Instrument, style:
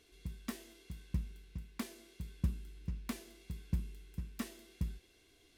drum kit, rock